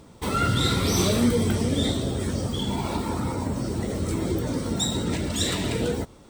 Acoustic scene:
residential area